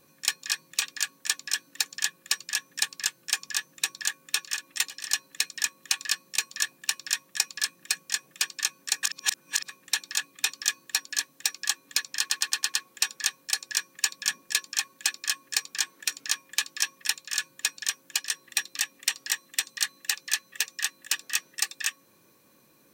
20090405.clock.mono.dry
clock ticking. Sennheiser MKH 60 into Shure FP24 preamp, Edirol R09 recorder
tic, machine, time, timer, clock, ticking, tac